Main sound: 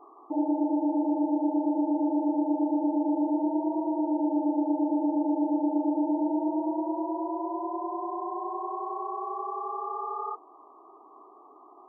bus